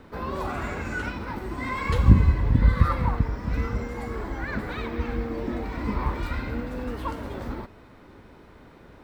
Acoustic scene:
park